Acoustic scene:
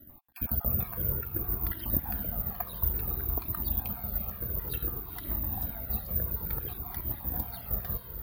park